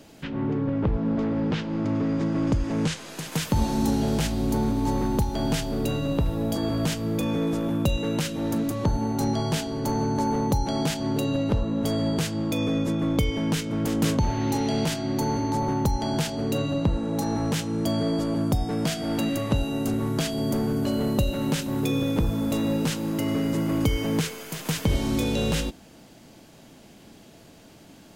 Good Vibe Background Music
Some vibey music for you to use.
lo-fi, music, vibes, percs, hiphop, hip-hop, percussion-loop, free, loops, beat, garbage, loop, rubbish, song, cc, beats, quantized, lofi, groovy